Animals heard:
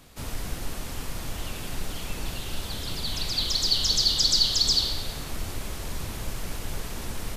Ovenbird, Scarlet Tanager